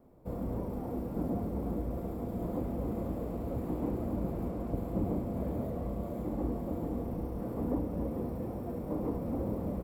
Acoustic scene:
subway